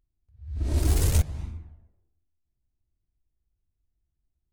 Charge Up
A rising flame sound made from layering the expulsion of gases from litre bottles of soda then applying wave-shaping, heavy compression, wet/dry filtering and layering. Intended as a "riser" - a sound that rises in tension to climax with another sound.
explosion, flame, heat, Rising